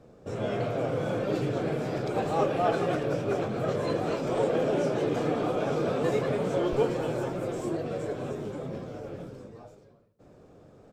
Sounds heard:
crowd, human group actions